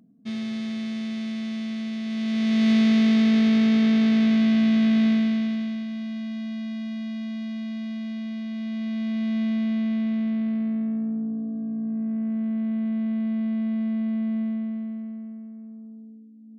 Dist Chr Amj 2strs 12th up
Fretted 12th fret on the A (5th) string and the 11th fret on the D (4th) string. Up strum.
guitar-chords, guitar, chords, distorted-guitar, distortion, distorted, lead-guitar, lead